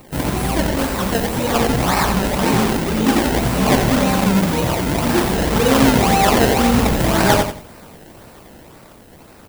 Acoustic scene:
cafe